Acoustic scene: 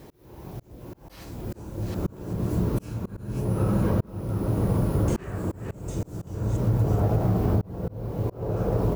elevator